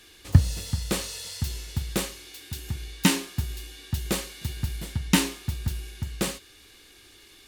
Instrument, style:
drum kit, blues